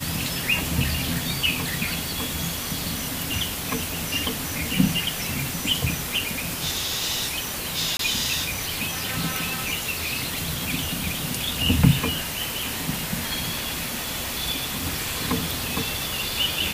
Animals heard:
Common Bulbul, Ring-necked Dove